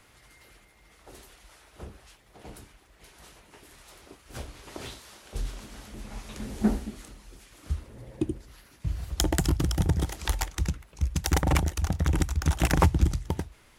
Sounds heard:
footsteps, keyboard typing, phone ringing